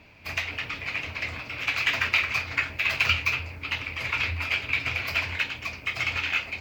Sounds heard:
keyboard typing